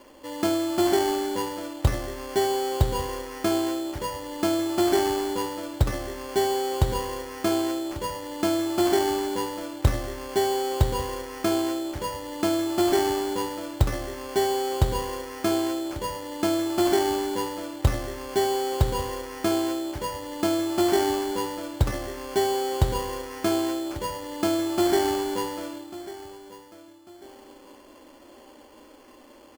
Calm cinematic background. Made on Garage Band.